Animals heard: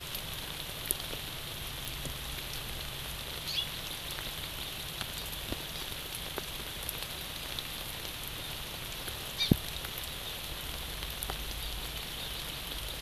Hawaii Amakihi